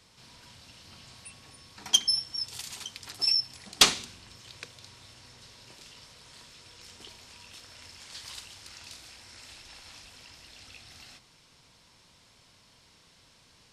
ER Vendingmachine
Vending machine sequence in outdoor "lounge" at the hospital emergency room recorded with DS-40.